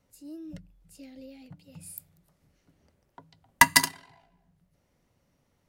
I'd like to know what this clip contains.
Fantine-tirelire et pièces
saint-guinoux, France